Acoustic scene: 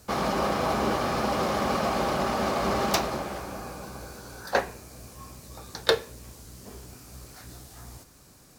kitchen